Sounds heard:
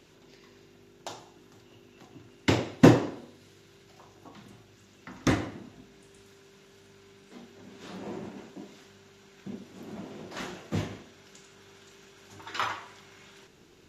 cutlery dishes, wardrobe drawer open close